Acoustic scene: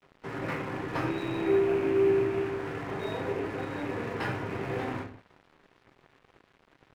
subway station